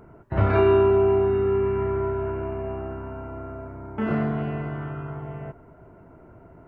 Piano, "Window Piano" - 135bpm
Piano track from the unreleased song "Window Piano".
135bpm
OST, movie, Window, Feelings, Sample, soundtrack, music, atmosphere, Moody, Sad, Piano, Somber